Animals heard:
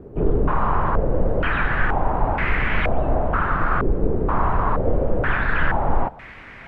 Red-eyed Vireo